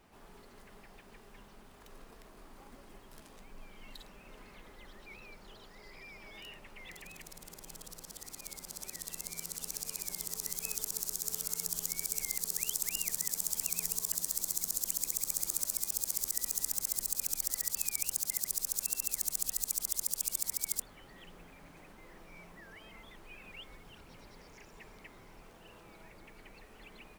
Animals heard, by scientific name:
Omocestus rufipes